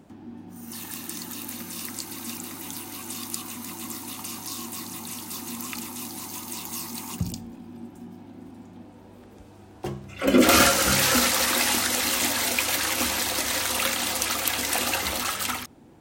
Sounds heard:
running water, toilet flushing